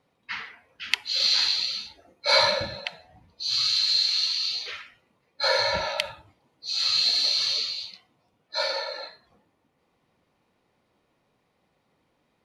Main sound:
sigh